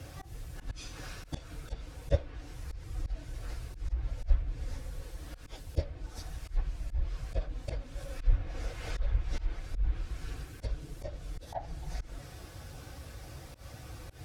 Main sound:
mosquito